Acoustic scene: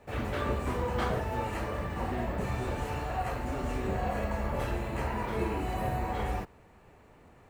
cafe